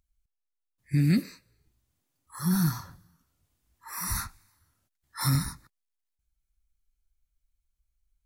Sounds recorded for a personal project. I recorded myself being curiously surprised and shifted the pitch to a more female voice range.